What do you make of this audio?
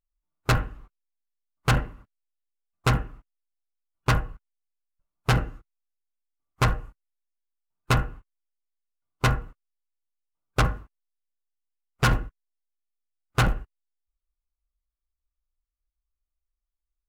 Hitting wood against floor
hitting a longboard against the floor